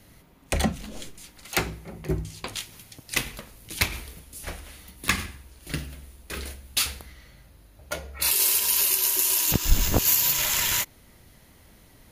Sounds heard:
door open close, footsteps, running water